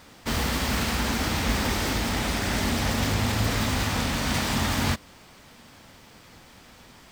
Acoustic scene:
street